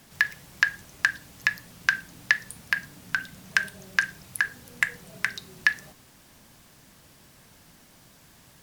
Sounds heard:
drip, water tap and faucet, liquid, domestic sounds and home sounds